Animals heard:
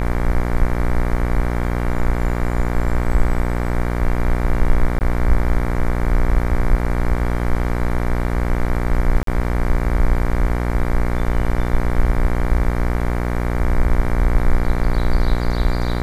Golden-crowned Kinglet, Hermit Thrush, Ovenbird